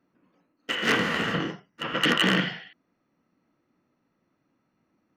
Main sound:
throat clearing